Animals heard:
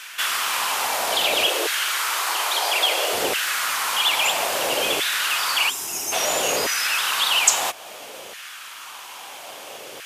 Brown Creeper, Red-eyed Vireo